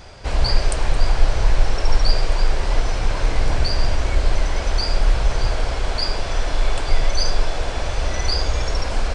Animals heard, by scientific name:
Adenomera marmorata